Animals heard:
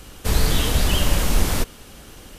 Red-eyed Vireo